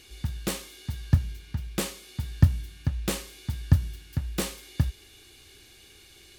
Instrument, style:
drum kit, rock